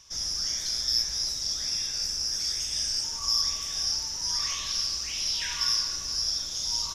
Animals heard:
Piratic Flycatcher, Screaming Piha, Starred Wood-Quail